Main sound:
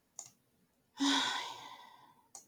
sigh